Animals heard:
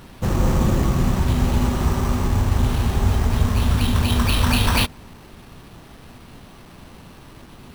Ovenbird